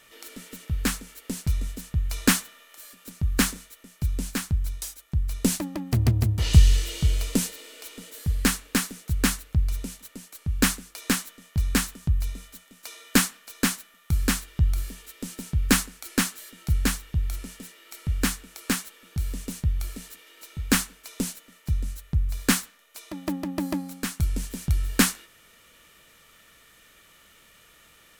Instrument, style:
drum kit, funk